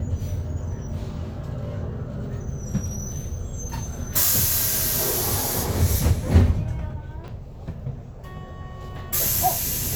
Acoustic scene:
bus